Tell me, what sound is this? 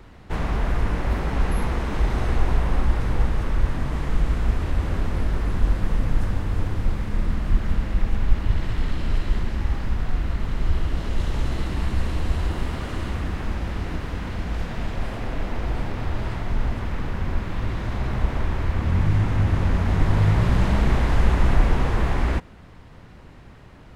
Cannock Soundscape.
Recorded on 12/05/2020 at 1pm.
ambiance, ambience, ambient, cannock, cannocksoundscape